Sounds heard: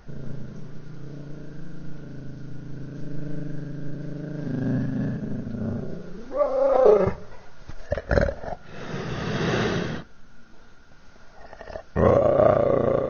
growling, animal